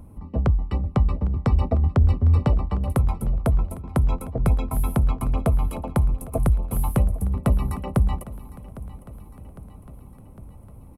Fluffy Song Drop
I was on my way to make a song, but the composition is not what I'm looking for... but maybe it's what you're looking for! This one is just the DROP. Check the other two files 'Fluffy Song Intro' and 'Fluffy Song Loop' to get the full 'song'!
C Major / 120 Bpm
electro, deep, dance, loop, drop, house, beat, happy